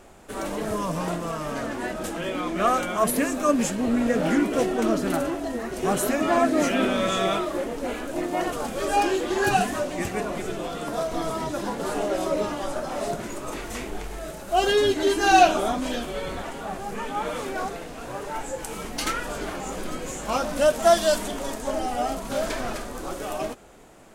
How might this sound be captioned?
stallholders sell their stuff
recorded Turkey/Istanbul/Salı Pazarı/
baran gulesen
bazaar, stallholder